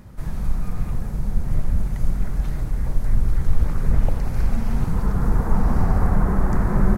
We record the sounds of some greenneck ducks, coots and other water birds in the "Aigüat". We could hear the airplanes and the roosters of our village.